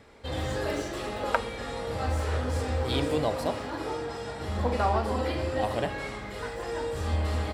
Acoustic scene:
cafe